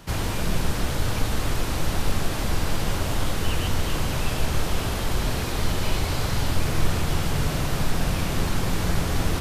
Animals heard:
Ovenbird, Scarlet Tanager